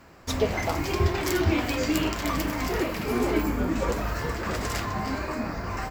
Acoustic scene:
crowded indoor